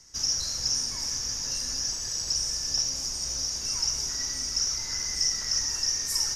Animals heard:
Barred Forest-Falcon, Black-faced Antthrush, Buff-throated Woodcreeper, Gray Antbird, Thrush-like Wren